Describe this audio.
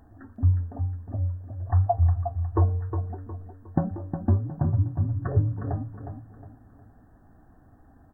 Sinking Submarine
Sounds of deep water bubbling. I imagined it as the noise of inside a sinking ship or submarine.
Sound created by slowing down a recording of pouring water.
boat, bubbles, deep, ocean, or, sea, ship, sinking, Sounds, submarine, under-water